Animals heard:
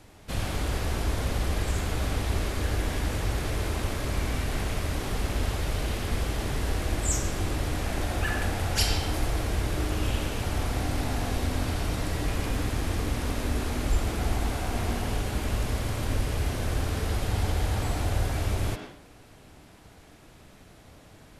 American Robin, Red-eyed Vireo, Wood Thrush